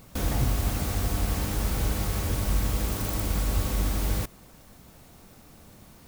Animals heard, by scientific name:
Poecilimon paros